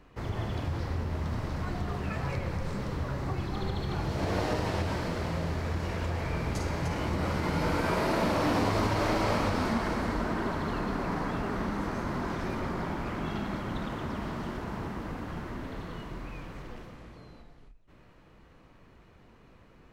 urban neighbourhood
recorded in germany, magdeburg out of a window on the third floor at afternoon.
some people talking, birds are tweeting and a bus is driving by.
atmosphere, bus, car, cars, neighbourhood, people, talking, tweet, urban